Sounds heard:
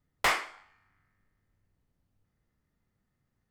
clapping, hands